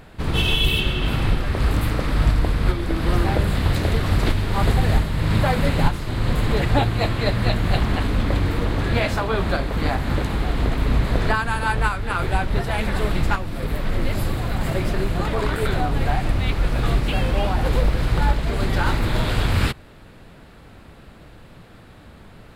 Crossing the road at Tottenham Court Road
soundscape, field-recording, ambiance, city, general-noise, ambient, atmosphere, background-sound, ambience, london